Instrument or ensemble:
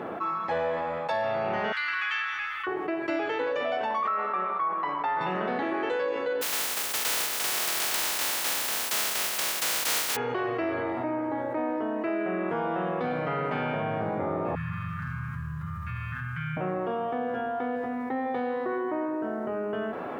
solo piano